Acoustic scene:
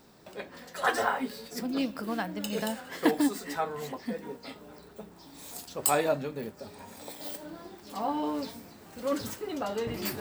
restaurant